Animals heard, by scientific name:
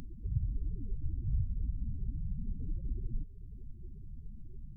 Bicolorana bicolor